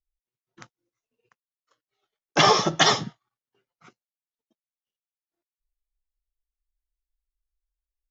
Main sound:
cough